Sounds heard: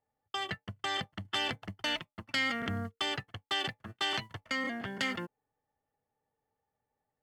electric guitar, guitar, plucked string instrument, musical instrument, music